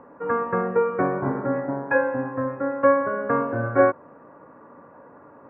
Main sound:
piano